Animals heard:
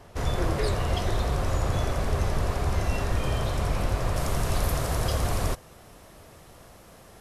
Gray Catbird, Wood Thrush, unidentified bird